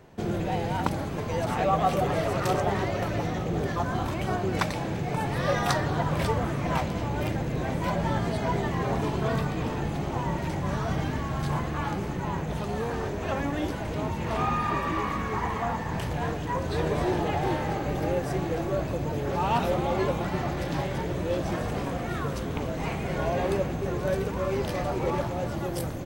park square people some close voices spanish and distant traffic hum Havana, Cuba 2008